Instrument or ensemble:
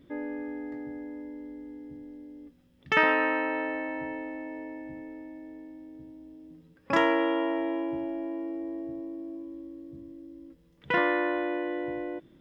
electric guitar